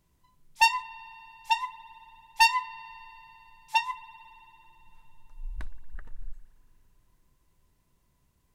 A recording of me tooting a bicycle horn.
bicycle, bike-horn, bulb-horn, cartoon, clown